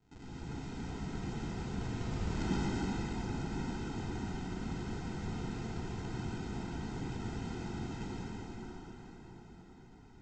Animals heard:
Black-throated Green Warbler, Blackburnian Warbler, Red Squirrel